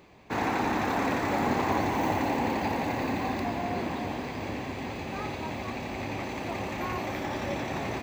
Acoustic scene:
street